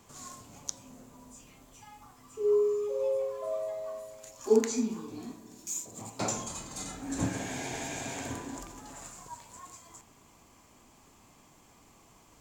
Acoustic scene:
elevator